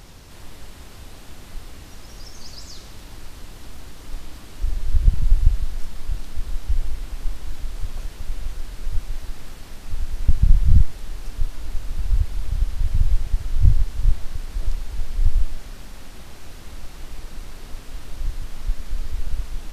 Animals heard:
Chestnut-sided Warbler